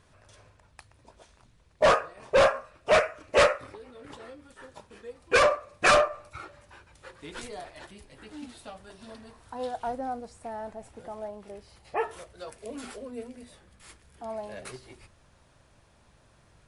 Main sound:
speech